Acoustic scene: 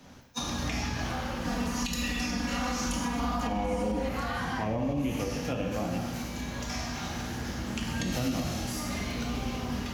restaurant